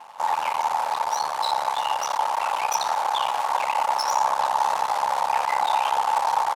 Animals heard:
Gray Catbird